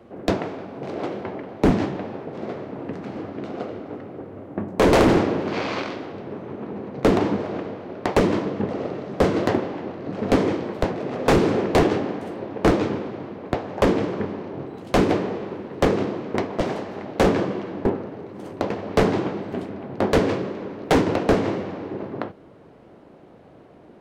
Ilotulitus, raketit / Fireworks, rockets on New Year's Eve around midnight and right after
Ilotulitus uudenvuoden aattona Helsingissä lähiössä keskiyöllä ja sen jälkeen. Ilotulitusrakettien vilkasta pauketta lähellä ja kauempana. Suomi 100 v.
Äänitetty / Rec: Zoom H2, internal mic
Paikka/Place: Suomi / Finland / Helsinki
Aika/Date: 01.01.2017
Celebration, Field-Recording, Finland, Finnish-Broadcasting-Company, Firework, Fireworks, Ilotulitus, Juhla, Juhlinta, New-Year, Pauke, Raketit, Raketti, Soundfx, Suomi, Tehosteet, Uusivuosi, Yle, Yleisradio